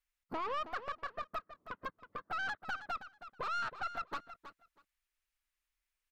chicken sound - clucking
imitation of chicken clucking